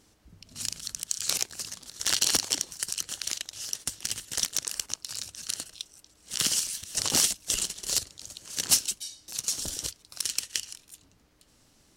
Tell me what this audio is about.
Recorded CandyWrapper04
Ruffling a candy wrapper.
wrapper, candy